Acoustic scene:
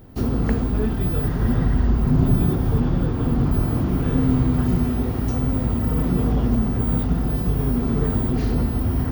bus